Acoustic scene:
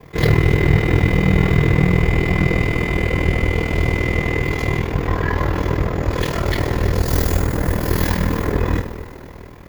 residential area